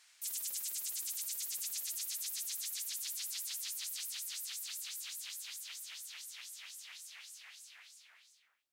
enigmatic noise sweep 2a
I was trying to make some fx you can hear in Enigma’s tracks (for example ‘The Eyes Of Truth’).
Made with Audition.
P. S. Maybe it’d be a better sound if you listen to a downloaded file.